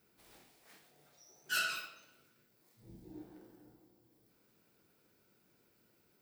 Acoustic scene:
elevator